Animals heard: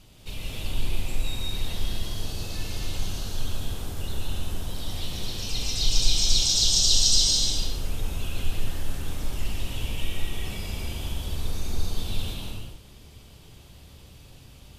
American Robin, Ovenbird, Red-eyed Vireo, Rose-breasted Grosbeak, Veery, Wood Thrush